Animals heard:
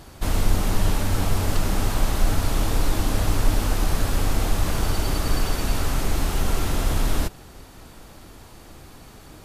Dark-eyed Junco, Ovenbird